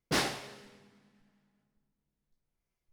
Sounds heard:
snare drum, drum, percussion, musical instrument, music